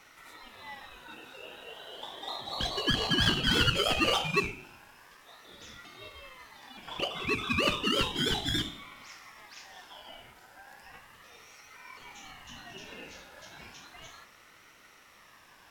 Cuckoo bird singing in winter
bird, kokil